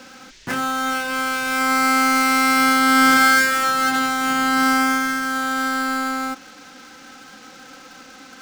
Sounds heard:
bowed string instrument, musical instrument, music